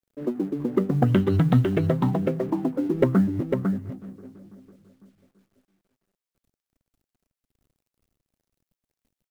ARP D - var 6
ARPS D - I took a self created sound from the Virtual Korg MS20 VSTi within Cubase, played some chords on a track and used the build in arpeggiator of Cubase 5 to create a nice arpeggio. I used several distortion, delay, reverb and phaser effects to create 9 variations. 8 bar loop with an added 9th and 10th bar for the tail at 4/4 120 BPM. Enjoy!
synth, melodic, bass, 120bpm, sequence, arpeggio, harmonic